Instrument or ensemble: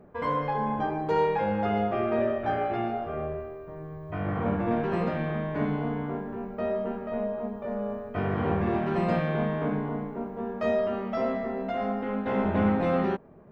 solo piano